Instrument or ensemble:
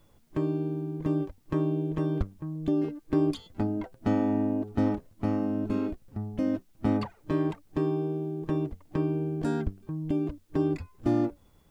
acoustic guitar